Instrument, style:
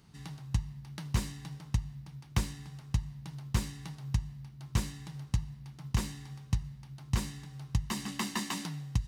drum kit, rock